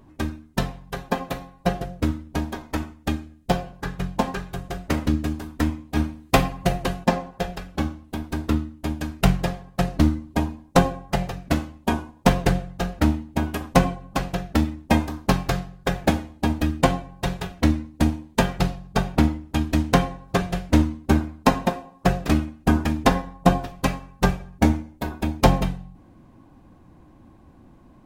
TwoDrumImprov 1 Jan 2019 Multitrack PitchChanges
Two djembes played by myself improvisationally. Sound has been modified by myself.
drum, djembe, beat, rhythm, pattern